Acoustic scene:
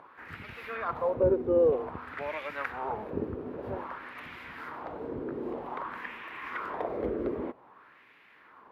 residential area